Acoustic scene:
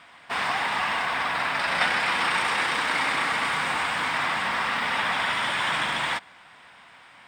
street